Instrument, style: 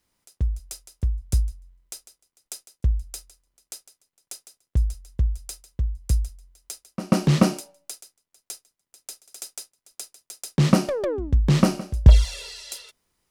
drum kit, hiphop